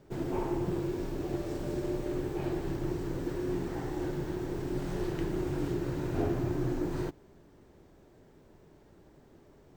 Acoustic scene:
elevator